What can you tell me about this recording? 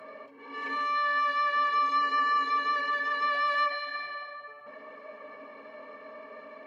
Single note swell harmonic
This is a harmonic on the fiddle getting louder
acoustic, harmonic, note, riser, single, swell, violin